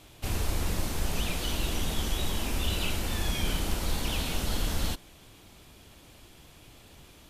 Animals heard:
Blue Jay, Ovenbird, Red-eyed Vireo, Veery